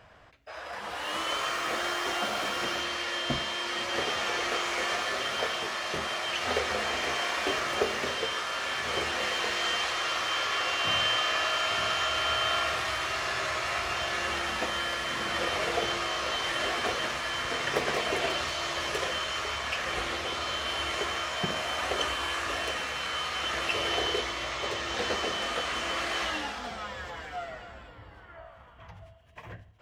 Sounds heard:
vacuum cleaner